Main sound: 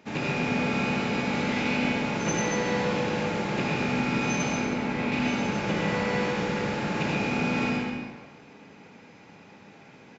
slide rail